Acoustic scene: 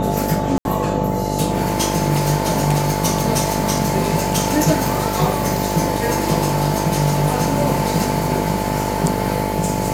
cafe